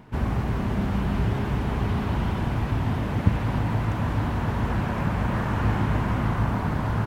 Traffic Intersection Rain 4
This is a recording of light traffic near an intersection in downtown Knoxville, TN, USA on a rainy evening.